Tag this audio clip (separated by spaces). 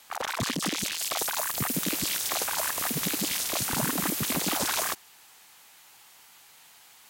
future whoosh fx freaky sci-fi electronic swosh glitch sfx noise abstract swhish sound woosh effect strange swish soundeffect weird sounddesign swoosh